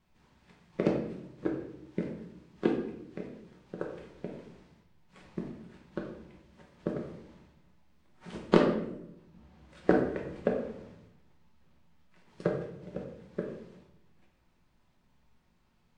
quick steps on wooden floor
steps, tap, wood